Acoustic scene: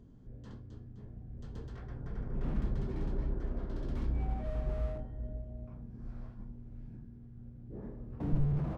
elevator